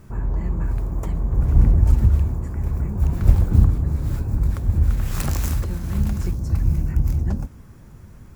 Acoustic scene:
car